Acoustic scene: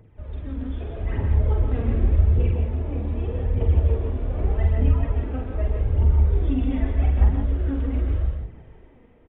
bus